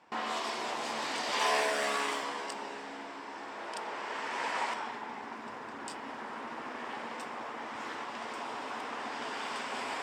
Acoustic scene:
street